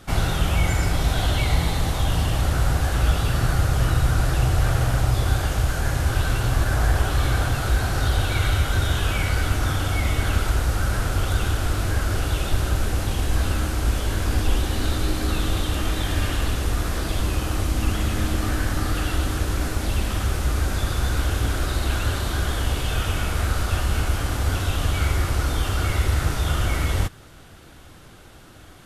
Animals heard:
American Crow, Black-capped Chickadee, Northern Cardinal, Veery